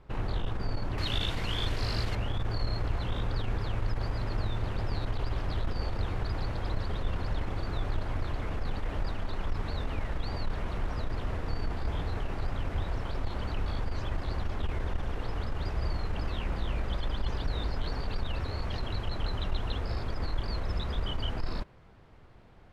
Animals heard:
Eurasian Skylark